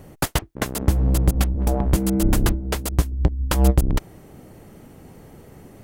Attack loop 114 bpm-07
It is a one measure 4/4 drumloop at 114 bpm, created with the Waldorf Attack VSTi within Cubase SX.
The loop has a low tempo electro feel with some expressive bass sounds,
most of them having a pitch of C. The drumloop for loops 00 till 09 is
always the same. The variation is in the bass. Loops 08 and 09 contain
the drums only, where 09 is the most stripped version of the two.
Mastering (EQ, Stereo Enhancer, Multi-Band expand/compress/limit, dither, fades at start and/or end) done within Wavelab.